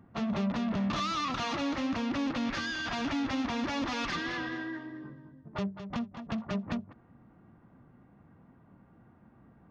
Probably a rip off
it sure sounds like something you’ve heard a million times before but from what exactly? Something classical, maybe something modern? Could probably be chopped up into smaller segments.
cinematic, classic, distortion, drama, electric, file, guitar, movie, notes, score, soundtrack, strings